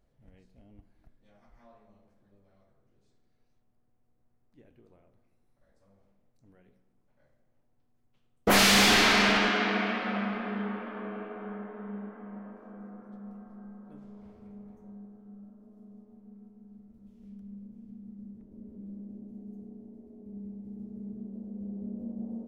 live Orchestral gong
field-recording, gong, music, percussion